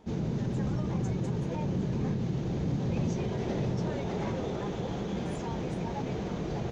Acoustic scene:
subway